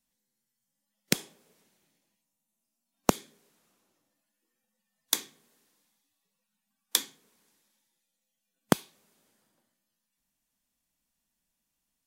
Might be useful for switches, buttons and situations where a clicking sound is needed.
switch, click, flip, off, turn, switches, switching, lamp, light, agaxly, desk